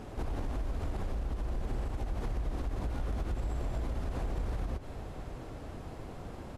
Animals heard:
Cedar Waxwing